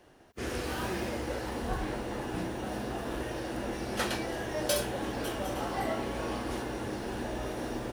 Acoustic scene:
cafe